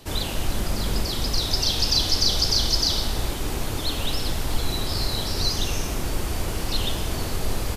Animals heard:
Black-throated Blue Warbler, Ovenbird, Red-eyed Vireo